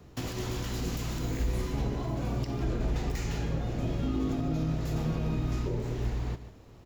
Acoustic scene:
cafe